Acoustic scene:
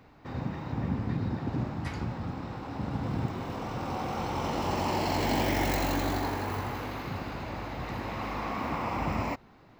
street